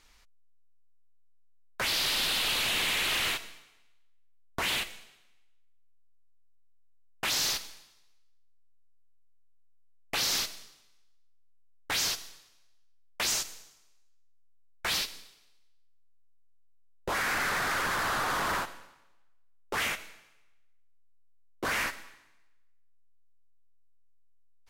SYnth NoisesAN
Even MORE SYnthetic sounds! Totally FREE!
amSynth, Sine generator and several Ladspa, LV2 filters used.
Hope you enjoy the audio clips.
Thanks
Weird, Strange, Factory, Sci-Fi, Machine, Synthetic, Machinery